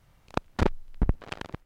Various clicks and pops recorded from a single LP record. I carved into the surface of the record with my keys, and then recorded the needle hitting the scratches.
analog, glitch, noise, record